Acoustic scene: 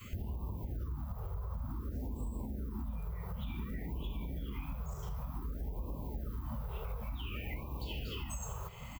park